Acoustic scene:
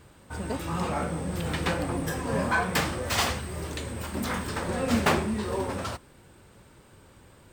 restaurant